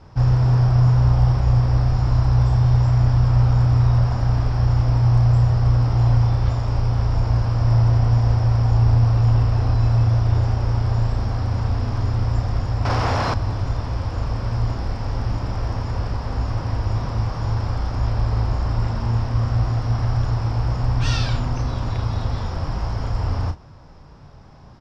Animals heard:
Black-capped Chickadee, Gray Catbird